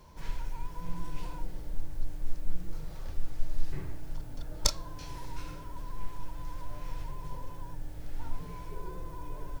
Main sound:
mosquito